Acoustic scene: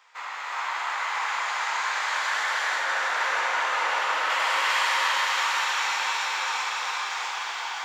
street